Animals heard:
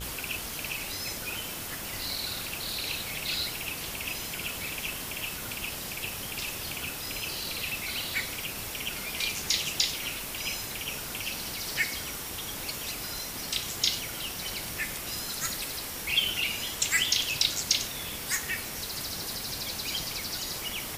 Common Bulbul, Gray-backed Camaroptera, Yellow-breasted Apalis